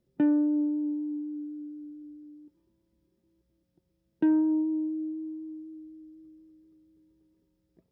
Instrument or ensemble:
electric guitar